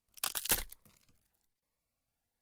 Crunching, Wooden Fence, B
Raw audio of crunching wooden fence panels. Sounds remarkably like cracking bones.
An example of how you might credit is by putting this in the description/credits:
And for similar sounds, do please check out the full library I created or my SFX store.
The sound was recorded using a "H1 Zoom V2 recorder" on 21st July 2016.
crunch, crunching, fence, fences, panel, wood, wooden